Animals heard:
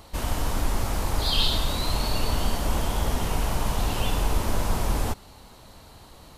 Eastern Wood pewee, Red-eyed Vireo, Scarlet Tanager